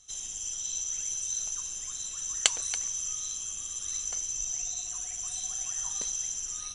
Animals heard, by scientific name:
Leptodactylus fuscus